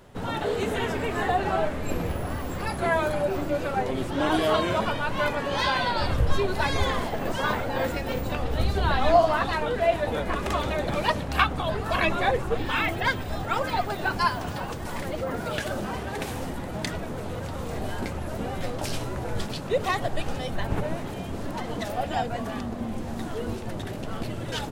015 walking time square part 2
Walking around Time Square in New York City at around midnight Friday March 2nd (Technically Saturday the 3rd, but you know what I mean). It was a bit windy that night so unfortunately there is some wind noise.Recorded with Zoom H4 on-board mics and included wind muff.Part 1 of 2 (walking on 7th back towards where I started)
cityscape, crowd, field-recording, new-york-city, night, noise, people, times-square, traffic, walk